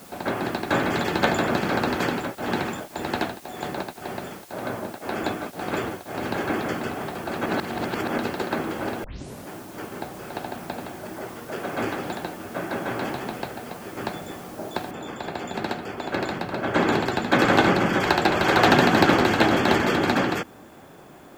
GGB 0412 Construction Sign N
Contact mic recording of a construction warning sign mounted to chain link fence on the Golden Gate Bridge in San Francisco, CA, USA near the northeast pedestrian approach, Marin County side. Recorded August 20, 2020 using a Tascam DR-100 Mk3 recorder with Schertler DYN-E-SET wired mic attached to the cable with putty. Normalized after session.
construction-sign, Golden-Gate-Bridge, contact-mic, contact-microphone, Schertler, Marin-County, San-Francisco, contact, field-recording, bridge, Tascam, mic, metal, wikiGong, DR-100-Mk3, DYN-E-SET, construction, steel, sign